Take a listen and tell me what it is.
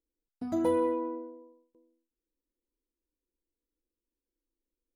Highlight - HarpEPianoEdit02
made with mda Piano & VS Etherealwinds Harp VSTs in Cubase
UI, VST